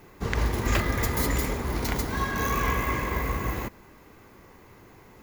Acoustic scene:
residential area